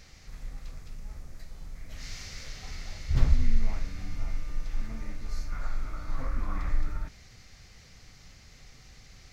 Train doors close
UK based train ambiance
ambience, binural, door, people, shutting, train